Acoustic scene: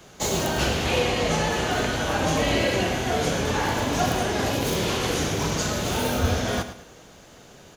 crowded indoor